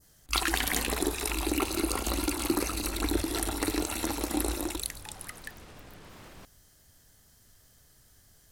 Water pouring
Poring a cup of water in to a plastic bucket to make a sound of a tap running. recorded with a Zoom H4n